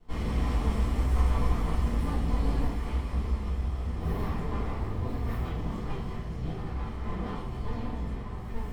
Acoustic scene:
subway station